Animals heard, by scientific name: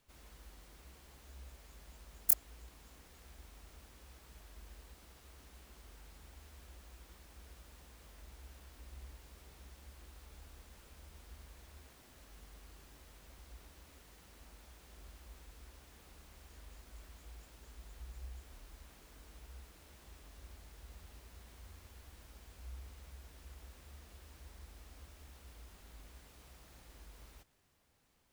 Pachytrachis gracilis